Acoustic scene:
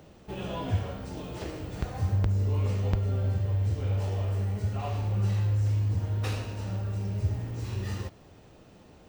cafe